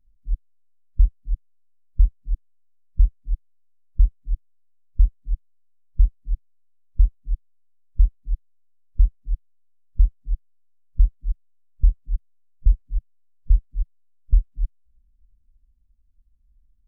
Heartbeats, increasing rhythm
A synthesized heartbeat, increasing slowly in rate. Perhaps from stress, fear or exercise? The sound was made by playing a sine wave with a very short decay, layering it and reversing it to imitate the push and pull sound of the heart.
Produced in FL Studio.
Heartbeat, rhythm, rushing, heartbeats, chest, blood, heart, valve, scared, beat, beats, panic